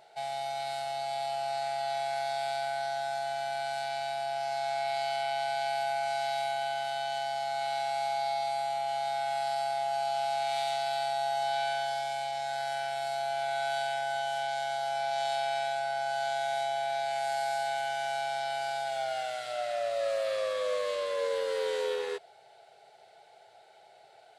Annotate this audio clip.
10-01-08 Waikiki Thunderbolt 1000T high pitched
Wednesday, October 1st, 2008. 11:45am. Civil Defense monthly test of a Federal Signal 1000T (3-phase, 5/6 port ratio, "high" chopper voltage tap). This siren is located at the Waikiki Library. I was at about 100ft away from it. Used an Edirol R-09(AGC off, LOW CUT on, MIC GAIN low, INPUT LEVEL 30) + Sound Professionals SP-TFB-2 Binaurals.
Strangely higher pitched than other Thunderbolt 1000Ts. This one sounded but did not rotate, hence the steady sound output.